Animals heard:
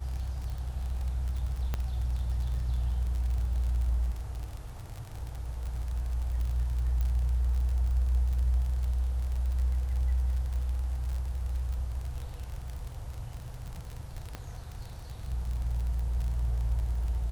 American Robin, Ovenbird